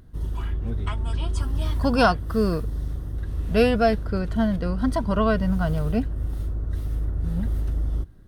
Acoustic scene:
car